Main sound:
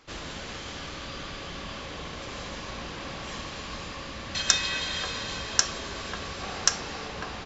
valve